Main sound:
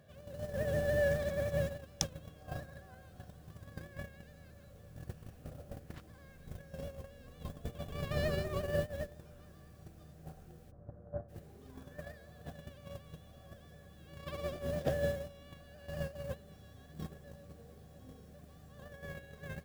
mosquito